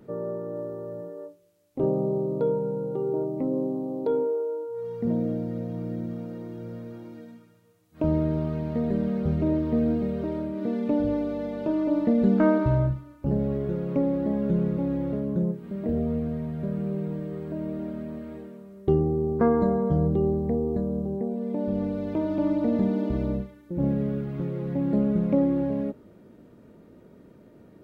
Melodic wistful tune with a romantic feel. Intro or theme music or interlude.
Dance, Love, Film, melodic, Wistful, Romantic, Theme, Movie, Waltz, Interlude, Transition